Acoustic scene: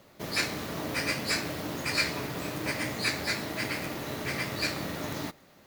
park